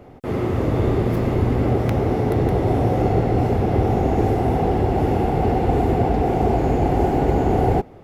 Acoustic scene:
subway